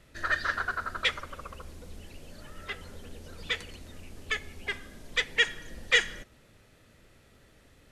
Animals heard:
Erckel's Francolin